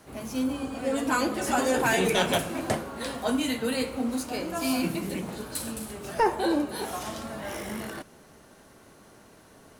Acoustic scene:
cafe